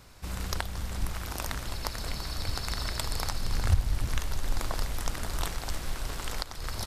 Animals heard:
Dark-eyed Junco